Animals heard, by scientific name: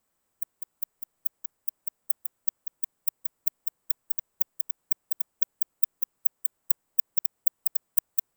Barbitistes fischeri